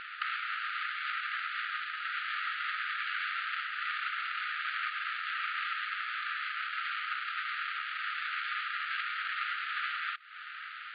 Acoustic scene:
elevator